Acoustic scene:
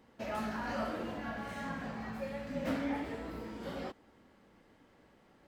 crowded indoor